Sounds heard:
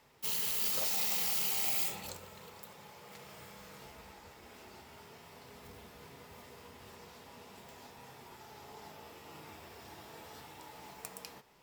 running water